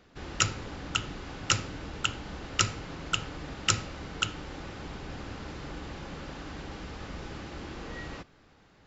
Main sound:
valve